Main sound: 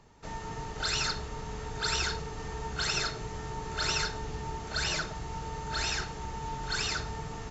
slide rail